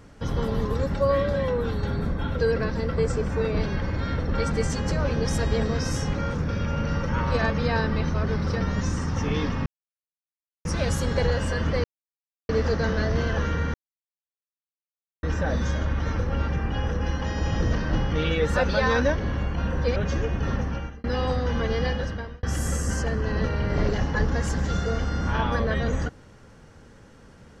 El Petronio Alvarez, remate and taxi, Cali
Mix of recordings from the 2017 Petronio Alvarez music festical in Cali with a taxi journey and after-party (remate) experiences
colombia, music, marimba, Pacific, festival, Cali